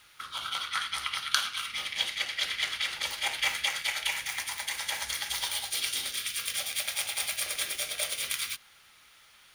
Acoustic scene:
restroom